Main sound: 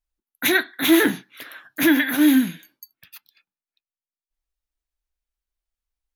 throat clearing